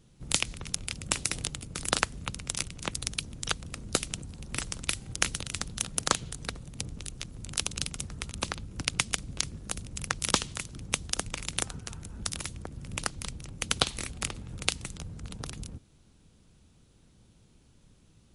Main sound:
fire